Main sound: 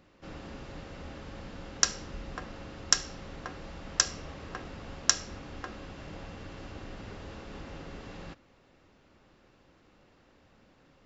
valve